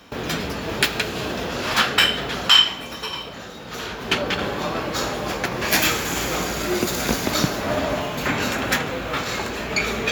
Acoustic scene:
restaurant